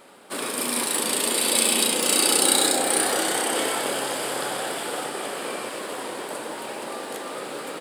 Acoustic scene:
residential area